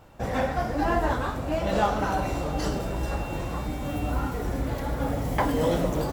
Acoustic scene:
restaurant